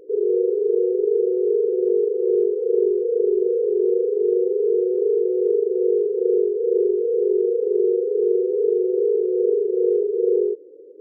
horror ambience high
Interesting sound that I made accidentally and reminded me to the noise that I've heard in the movie ''the ring''